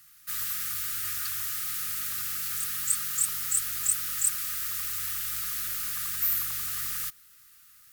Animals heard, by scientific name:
Isophya rhodopensis